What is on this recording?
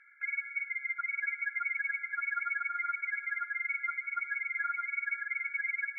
This sound was meant to represent lots of blips on the screen. But it sounded too "sciency" so it was unused.